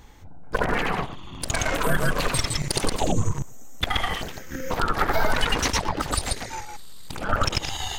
Created a module chain with the intention of generating something "inhuman". "weird sounds" initial render, "weirder sounds" adjusted with additive synth elements toned down, "weirdest sounds" I realized I could open a portal to hell by focusing on one modulation path after the previous adjustments.
shriek, sfx, modulation, alien, sound-effect, flutter, demonic, screech, hiss, groan, squeak, space, digital, beep, monster, evil, whisper, tech, sci-fi, laugh, noise, synth, grunt, additive, creak, animal, breath, squeal, chirp, murmur